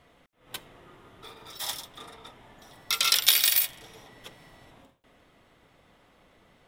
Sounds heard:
coin (dropping), domestic sounds and home sounds